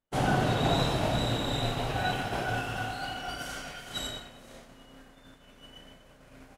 subway train enters exits station 2
Subway train enters - exits station.
enters, metro, station, subway, train